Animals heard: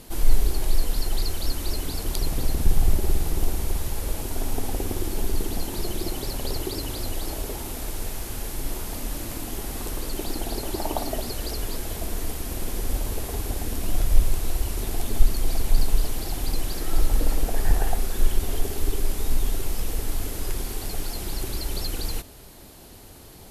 Hawaii Amakihi